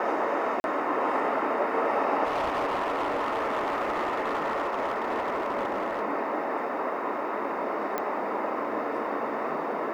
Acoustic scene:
street